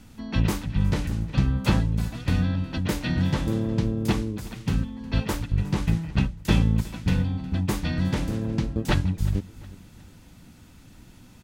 Funky Loop
A loop recorded with my electrical guitar and some free virtual instruments that I play using my keyboard.